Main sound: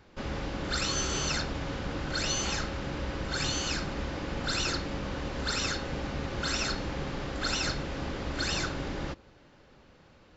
slide rail